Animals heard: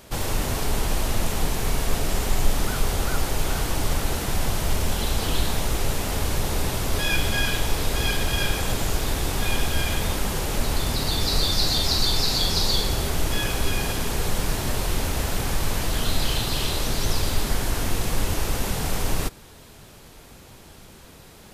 American Crow, Blue Jay, Chestnut-sided Warbler, Mourning Warbler, Ovenbird